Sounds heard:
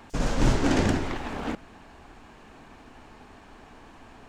thunder, thunderstorm